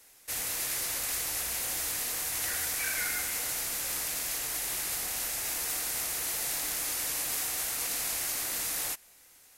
Song from a Yellow-vented Bulbul. Lots of noise from a waterfall, and some echo. Recorded with an Edirol R-09HR.